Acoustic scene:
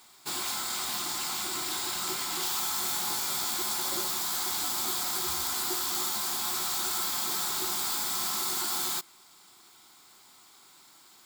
restroom